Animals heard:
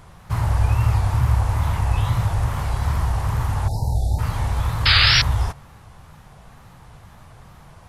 Gray Catbird